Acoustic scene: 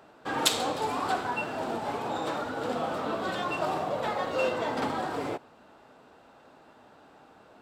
crowded indoor